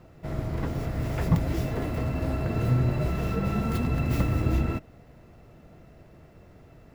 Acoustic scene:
subway